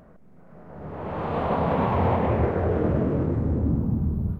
Processed versions of female voice sounds from "phone" sample pack mangled beyond recognition. Processed in Cool Edit, voyetra record producer and advanced audio editor. Lost track of steps in mangle process.
extreme, female, processed, voice